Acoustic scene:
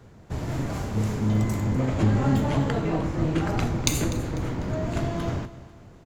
restaurant